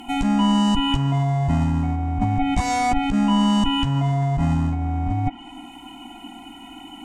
gnidus - hyun91
I simply took guitar sample and edited it, then i added an interesting sound sample and made sweet melody with some plugins. The soft which i used is just FL studio. This sound is about 2010.